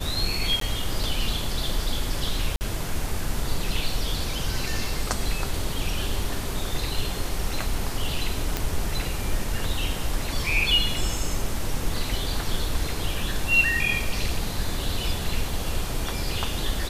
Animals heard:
American Robin, Eastern Wood pewee, Mourning Warbler, Ovenbird, Wood Thrush